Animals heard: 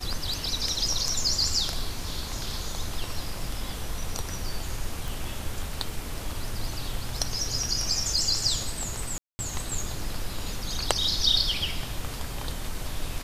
Black-and-white Warbler, Black-throated Green Warbler, Chestnut-sided Warbler, Mourning Warbler, Ovenbird, Red-eyed Vireo, Yellow-rumped Warbler